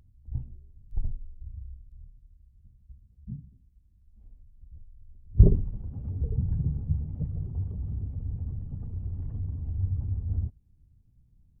Kitchen Sink Contact Mic Recording (Geofon)
Recording of a kitchen sink filling and draining. This was recorded using a LOM Geofon contact microphone into a Sony PCM-A10.
PCM-A10, soundscape, contact-mic, water, drone, contact-microphone, sink, draining, basin, apartment, ambience, ambient, plumbing, kitchen, splash, recording